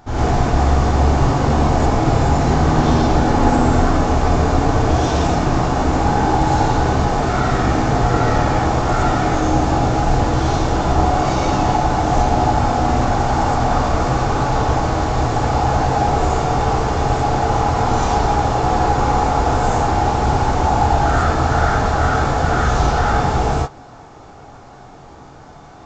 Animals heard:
American Crow